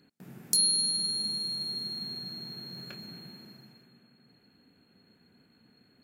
Japanese style wind chime called "FUURIN".
that sounds notice us wind come and cool.
Japanese feel cool by that sound.
that means Summer in japan.